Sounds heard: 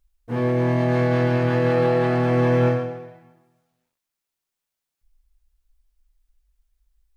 bowed string instrument, musical instrument, music